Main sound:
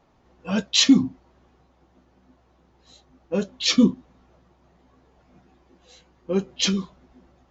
sneeze